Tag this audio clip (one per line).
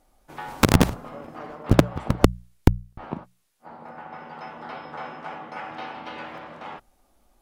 beats
workers